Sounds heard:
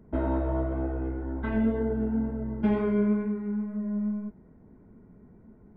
piano, keyboard (musical), musical instrument, music